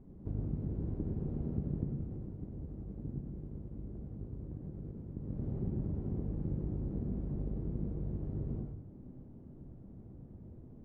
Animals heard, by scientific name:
Pholidoptera stankoi